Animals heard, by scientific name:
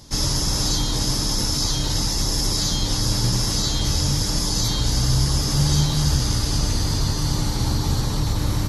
Neotibicen pruinosus